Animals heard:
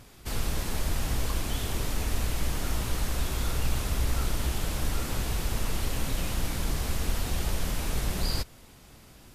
Eastern Wood pewee